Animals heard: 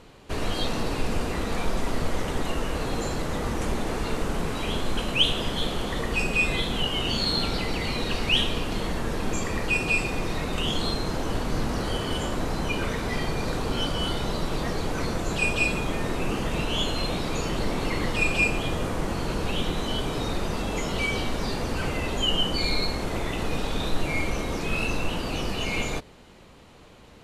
Hawaii Amakihi, Iiwi